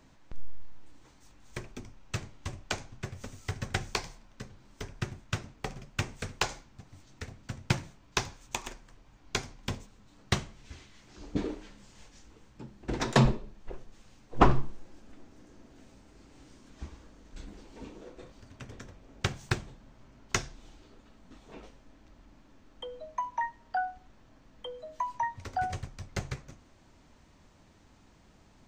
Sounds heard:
keyboard typing, phone ringing, window open close